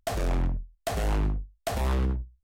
Another kick I found from my project backup files. 2013-2014 Stuff.
Created by me from a default drumazon 909 sample, used a wide variety of effects from both FL Studio and Apple Logic Studio.
hardstyle, kick